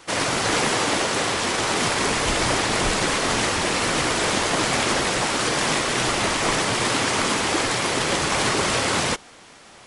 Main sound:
stream or river